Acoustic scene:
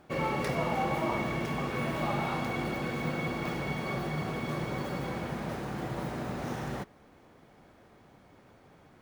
subway station